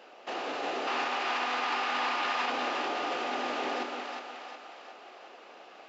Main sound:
slide rail